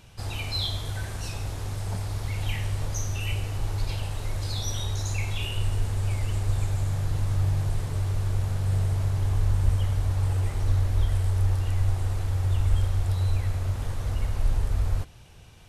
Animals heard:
Gray Catbird